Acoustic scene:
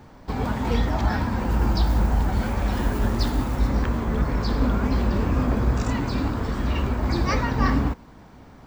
park